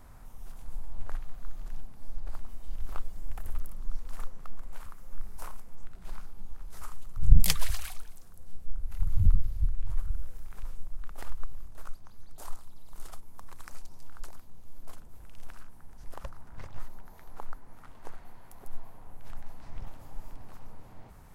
Footsteps on gravel, birdsong, power transformer, rock splash, highway traffic.
powerline, rocksplash, field-recording, birdsong, gravel, traffic